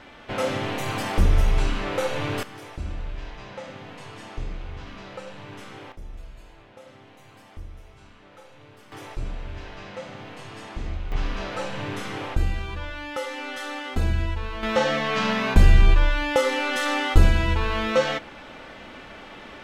atmospheric loop #3
music, atmosphere, sample, soundtrack, drums, melody, ambience, bass, loop, ambient, background, beat